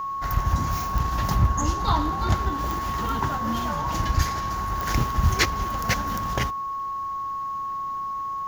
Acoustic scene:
park